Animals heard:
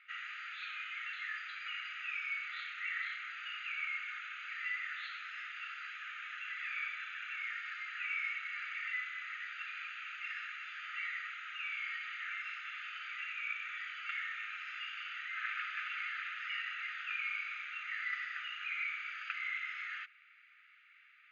Barred Forest-Falcon, Hauxwell's Thrush, Long-winged Antwren, unidentified bird